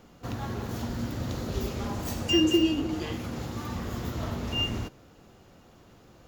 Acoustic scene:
subway station